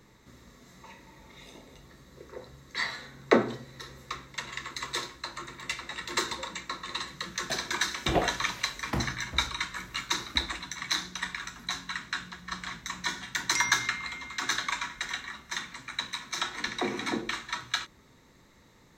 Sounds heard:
cutlery dishes, keyboard typing, phone ringing